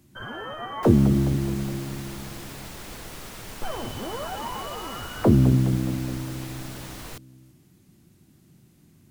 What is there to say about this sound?
join us
playing with analogue kit
analogue, bass